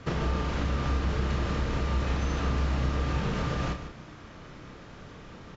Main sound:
fan